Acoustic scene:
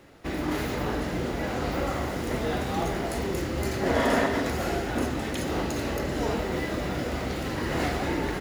crowded indoor